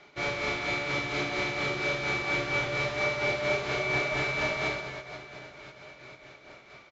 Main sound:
pump